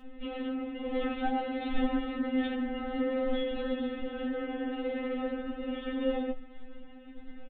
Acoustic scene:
car